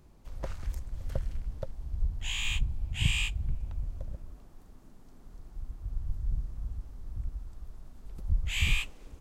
Recording on the side of a mountain in the Alps
alps, nature, field-recording